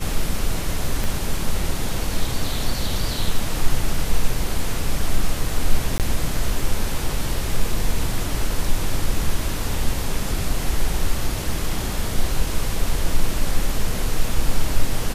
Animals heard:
Ovenbird